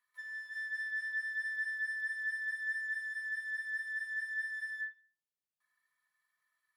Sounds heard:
wind instrument and woodwind instrument, musical instrument, music